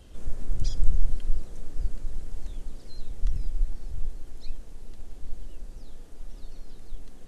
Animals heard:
Hawaii Amakihi